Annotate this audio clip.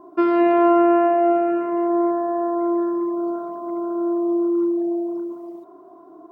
88 piano keys, long natural reverb: up to 13 seconds per note
THIS IS ME GIVING BACK
You guys saved my bacon back in the day. Recently I searched for free piano notes for a game I'm making, but the only ones I could find ended too quickly. I need long reverb! Luckily I have an old piano, so I made my own. So this is me giving back.
THIS IS AN OLD PIANO!!!
We had the piano tuned a year ago, but it is well over 60 years old, so be warned! These notes have character! If you want perfect tone, either edit them individually, generate something artificially, or buy a professional set. But if you want a piano with personality, this is for you. being an old piano, it only has 85 keys. So I created the highest 3 notes by speeding up previous notes, to make the modern standard 88 keys.
HOW THE NOTES WERE CREATED
The notes are created on an old (well over 50 years) Steinhoff upright piano. It only has 85 keys, so I faked the highest 3 keys by taking previous keys and changing their pitch.